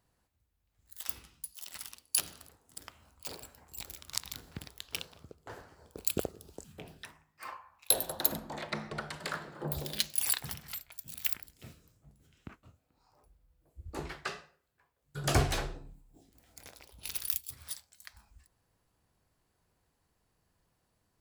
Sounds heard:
door open close, footsteps, keychain